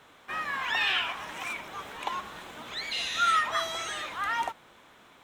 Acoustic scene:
park